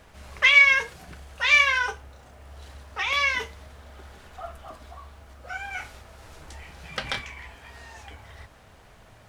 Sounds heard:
meow, cat, domestic animals and pets, animal